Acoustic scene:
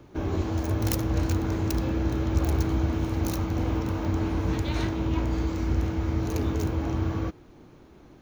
residential area